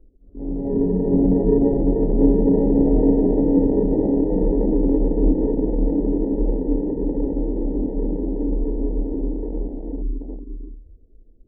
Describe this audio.
Dark Emptiness 023
soundscapes, flims, pad, sound, terrifying, cinematic, atmo, drone, dramatic, ambient, dark, sinister, experimental, tenebroso, film, creepy, oscuro, suspense, drama, effects, atmosphere, deep, game, terror